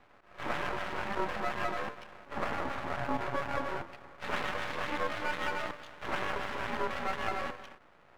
Dãy Nốt
Create from buffalodread's "brighthrsk-music-chunk". 2020.06.06 12.35
Audacity:
Effect→Change Pitch...
- 1. Semitones (half-steps): 0.0
- 2. Semitones (half-steps): -3.0
- 3. Semitones (half-steps): 3.0
- 4. Semitones (half-steps): 1.0
Effect→Amplify...
- New Peak Amplitude (dB): 0.0
Use short Effect→Fade In for begin and Effect→Fade Out for end.